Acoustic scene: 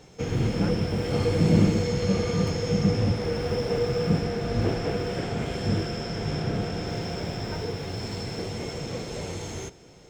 subway